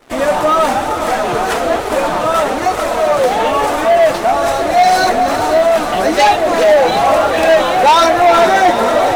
Protests on the streets of Kerala, India in January 2019